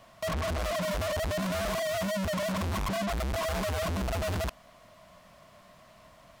Made by importing misc files into audacity as raw data.
ouch, waow